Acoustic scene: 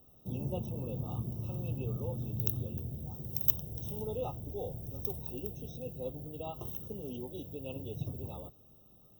car